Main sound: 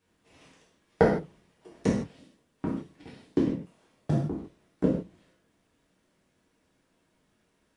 footsteps